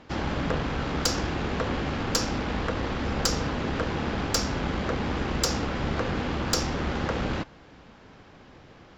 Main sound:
valve